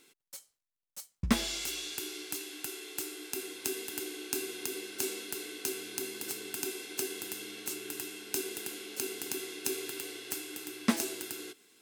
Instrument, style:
drum kit, jazz